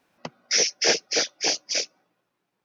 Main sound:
sniff